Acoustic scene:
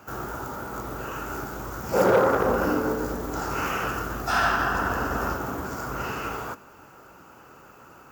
elevator